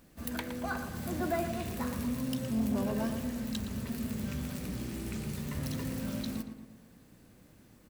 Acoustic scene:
restaurant